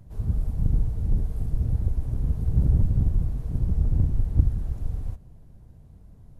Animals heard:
Canada Goose